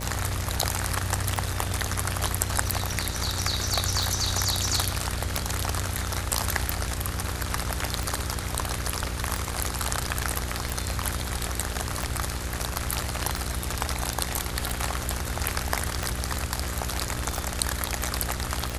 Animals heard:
Ovenbird